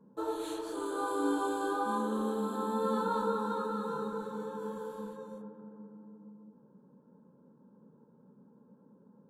Harmonizing vocal tracks, no lyrics. A bit of compression, reverb and chorus added, EQ adjusted. The clip preview might have squeaks, but the download is high quality and squeak free (or shall I say "squeaky clean"?).
Recorded using Ardour with the UA4FX interface and the the t.bone sct 2000 mic.
You are welcome to use them in any project (music, video, art, interpretive dance, etc.). If you would like me to hear it as well, send me a link in a PM.
BPM 100